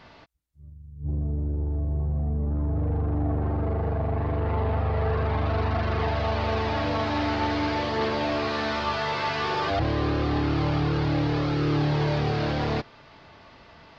reverse nothing
Another reversed noise from the nothing that is space.
phasing, flanged, shift, phase, ambient, pulsating, grainy, space, noise, nothing, reverse, harsh, stretched